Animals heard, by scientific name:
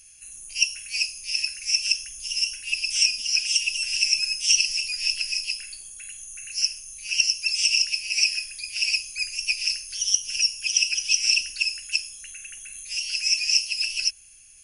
Dendropsophus minutus, Dendropsophus nanus, Leptodactylus podicipinus